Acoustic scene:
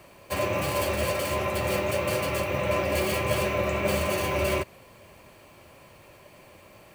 restroom